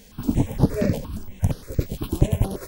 paper on paper
paper, air, water